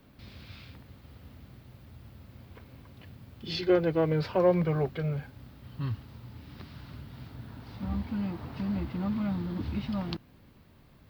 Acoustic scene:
car